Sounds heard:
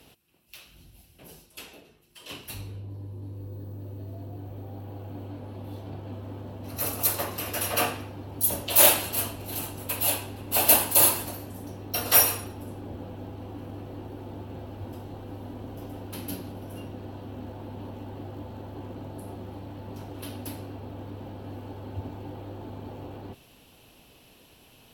cutlery dishes, microwave